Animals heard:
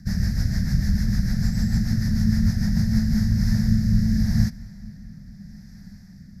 Cedar Waxwing